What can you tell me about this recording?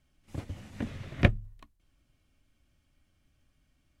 Wooden Drawer CLOSE
Sound of a wooden drawer closing recorded from the inside of a walk-in robe so the sound is close and damped.
drawer-close, wooden-drawer